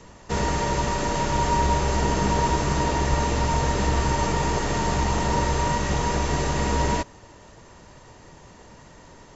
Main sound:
fan